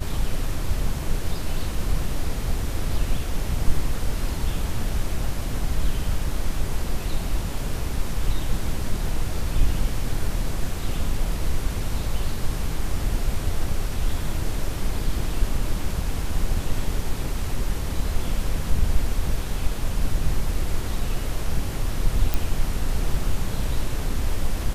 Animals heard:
Red-eyed Vireo